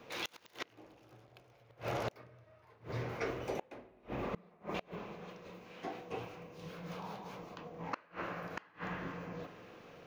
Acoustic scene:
elevator